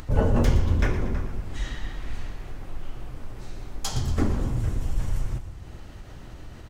Elevator ascending two floors. Minor peaking when the doors open/close. Sound of my breathing. Recorded at Shelby Hall, The University of Alabama, spring 2009.